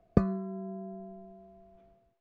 Percasserole rez A 1
household, percussion